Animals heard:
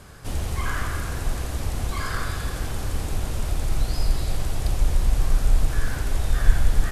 American Crow, Eastern Phoebe, Red-bellied Woodpecker